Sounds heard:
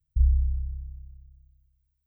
piano, keyboard (musical), musical instrument, music